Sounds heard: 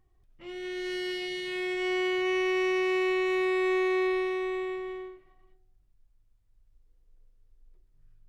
bowed string instrument, musical instrument, music